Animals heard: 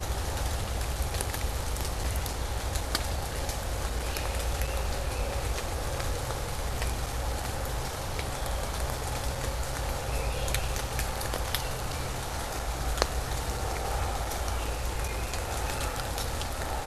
Tufted Titmouse, unidentified bird